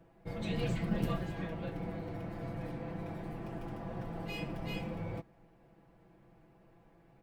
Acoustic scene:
bus